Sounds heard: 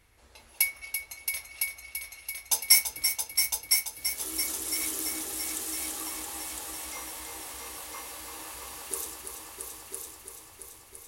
cutlery dishes, phone ringing, running water